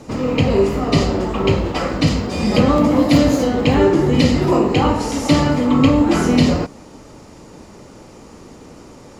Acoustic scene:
cafe